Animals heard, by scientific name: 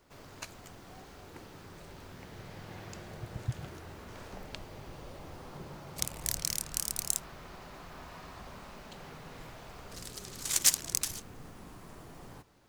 Psophus stridulus